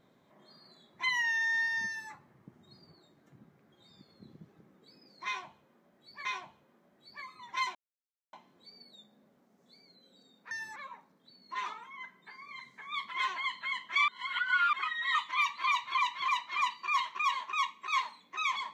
Herring Gull 2
This sound was recorded in Scheveningen, The Netherlands. It is answering to the calls of his mate at our roof top where they nest. The gulls visit us for at least since 2005.
calling, gull, gulls, Herring-gull, yelling